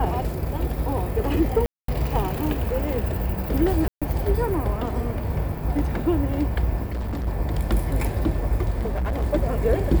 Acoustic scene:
park